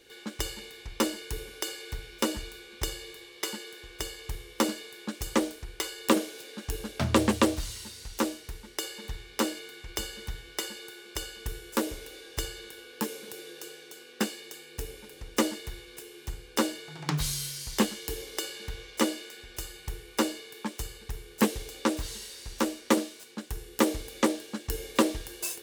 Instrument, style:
drum kit, funk